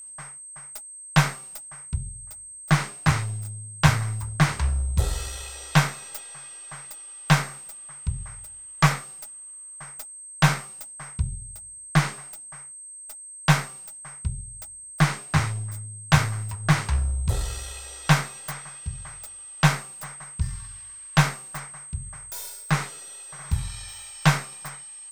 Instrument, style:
drum kit, country